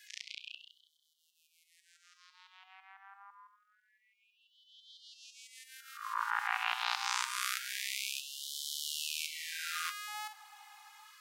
Flutter Down+Motor up 2PulseRISE
DSI prophet08 fx designs
sweeps, rises, prophet, house, fx